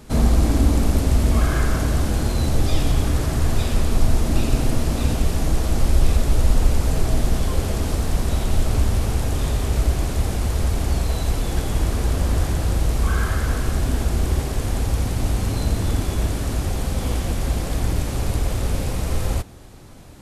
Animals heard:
Black-capped Chickadee, Red-bellied Woodpecker, unidentified bird